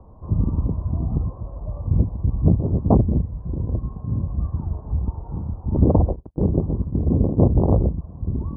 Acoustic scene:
residential area